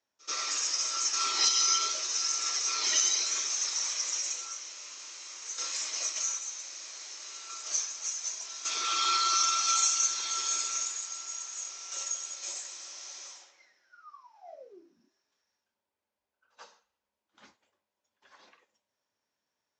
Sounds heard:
vacuum cleaner